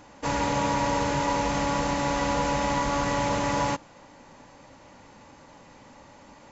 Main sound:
fan